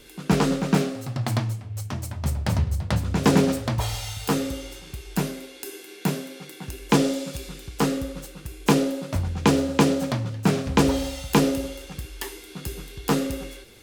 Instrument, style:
drum kit, rock